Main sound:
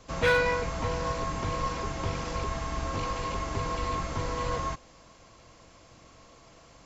slide rail